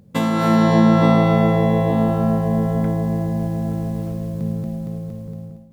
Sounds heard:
strum, guitar, plucked string instrument, musical instrument, music